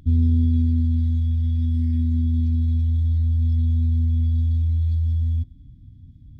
Dist sng E 6th str
E (6th) string.